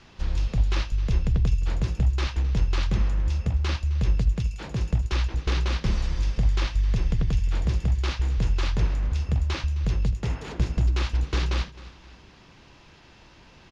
TheLeak Hiphop DrumLoop
4 bars Dirty South/Trap music drum
Bpm 82
dirty, drumbeat, drums, hip, hop, rap